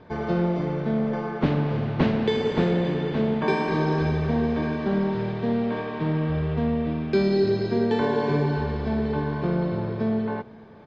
ambience bells.(Globallevel)
Synth:Ableton,Silenth1
abstract, beat, digital, effect, electronic, loop, noise, original, pop, pop-synth, soundeffect, tecno, track